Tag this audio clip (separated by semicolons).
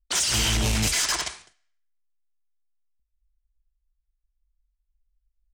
Electricity; Electric-Shock; Sound-Effect